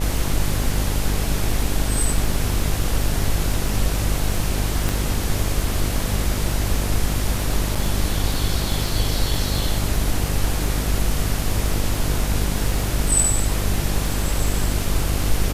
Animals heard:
Golden-crowned Kinglet, Ovenbird